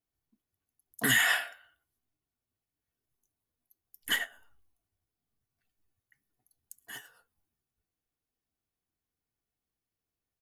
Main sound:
throat clearing